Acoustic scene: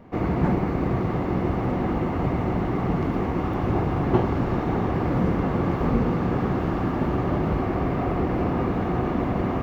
subway